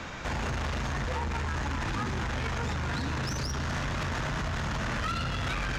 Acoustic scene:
residential area